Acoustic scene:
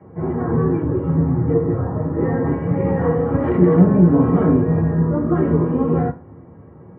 cafe